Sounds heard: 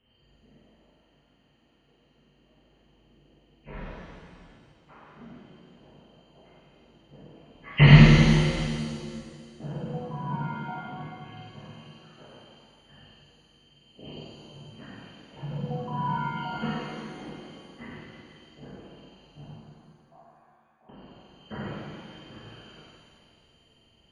door open close, footsteps, phone ringing